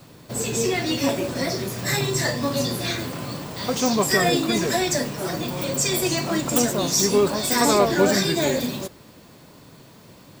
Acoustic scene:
crowded indoor